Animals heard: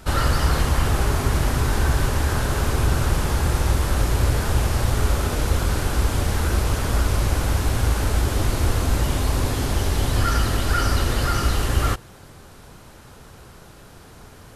American Crow, Common Yellowthroat